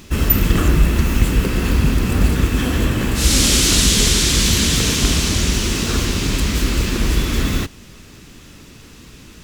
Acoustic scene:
subway station